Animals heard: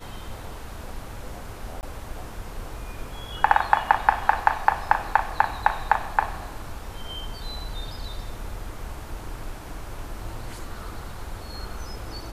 American Crow, Hermit Thrush, Pine Warbler, Yellow-bellied Sapsucker